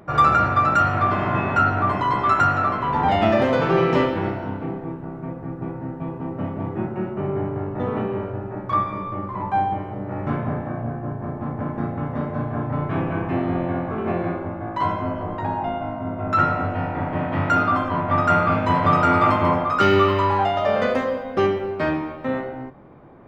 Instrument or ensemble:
solo piano